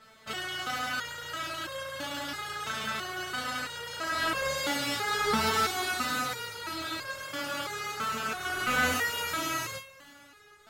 Diesel engine idle and gas
Recorded from a Mercedes.
car, diesel, Engine, gas, motor